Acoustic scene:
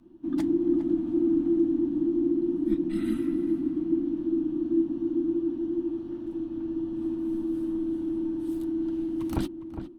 car